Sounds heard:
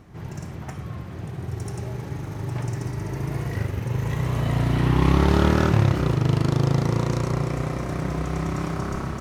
motorcycle, motor vehicle (road), vehicle